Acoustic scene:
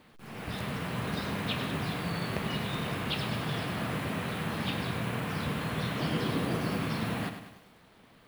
park